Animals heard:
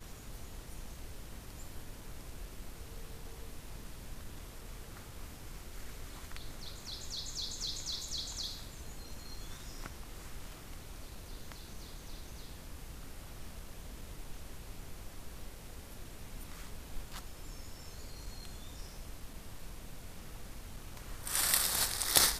Black-and-white Warbler, Black-throated Green Warbler, Ovenbird